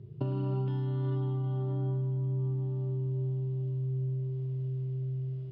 chordal meandering 1
some chords with an impulse response from a pcm 70 reverb
chords, guitar, ambient